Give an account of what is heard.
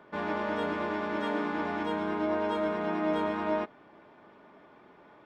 epic surprise
A short and weird musical piece suitable for using as a simple soundtrack or a music theme for non-essential stuff :)
simple, light, strings, music